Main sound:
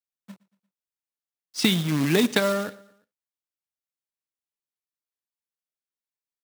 speech